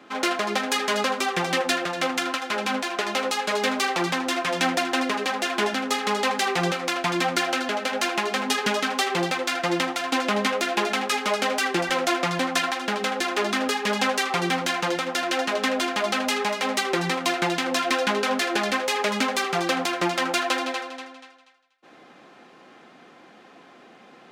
Trance Pluck 2 (185 BPM)
Another one made in Serum
DJ, 6x6, Records